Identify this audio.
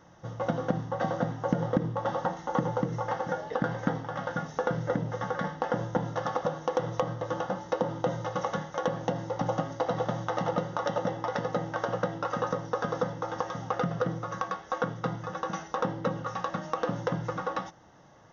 3 Theyam dancer begins
Dancer begins his dance
india, kerala, northern, ritual, spirit, theyyam